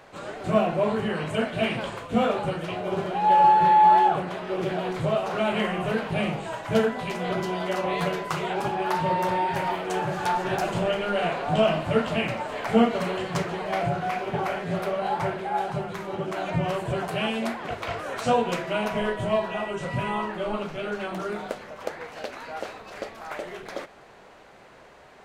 4-H Club Lamb Auction, Santa Cruz County Fair
4-H Club Lamb Auction, 2021 Santa Cruz County Fair, California
4-H, animal, auction, auctioneer, barker, barn, bid, bidding, California, charity, county-fair, cowboy, exhibition, fairgrounds, farm, farmer, field-recording, herder, husbandry, lamb, livestock, market, meat, mutton, ranch, rancher, sale, sheep, youth